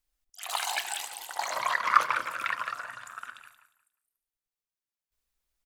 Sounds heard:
liquid